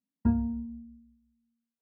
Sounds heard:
bowed string instrument, musical instrument, music